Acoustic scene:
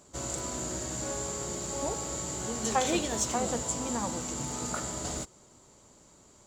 cafe